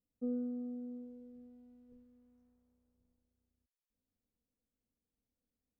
my mini guitar aria pepe
notes, string, nylon, guitar